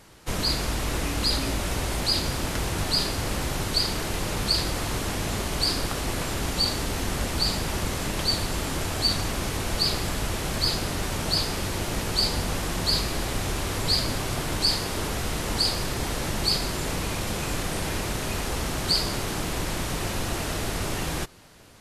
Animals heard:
unidentified bird